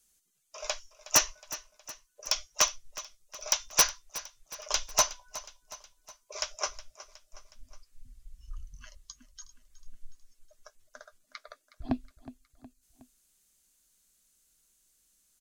gun sounds cocking/safetry switch/handling
This is a collection of sounds, of me cocking the gun, clicking the safety off and on and to semi auto and full auto and gun handling sounds. enjoy!!!
cocking, safety, airsoft, gun, rifle, handling